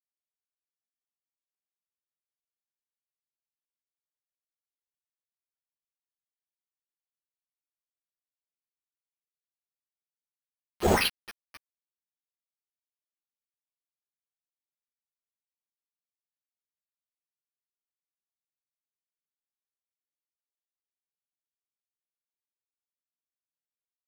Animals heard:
American Robin, Hermit Thrush